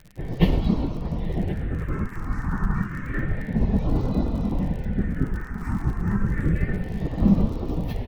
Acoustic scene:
cafe